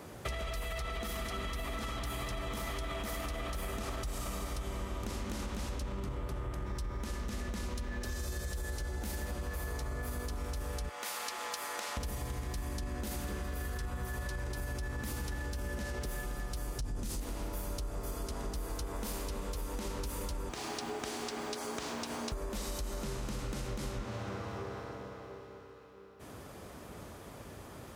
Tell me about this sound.
Made some ambient stuff